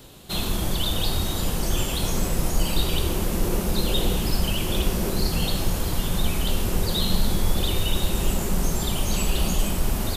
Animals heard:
Black-throated Green Warbler, Blackburnian Warbler, Eastern Wood pewee, Red-eyed Vireo